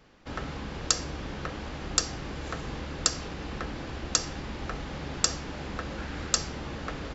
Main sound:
valve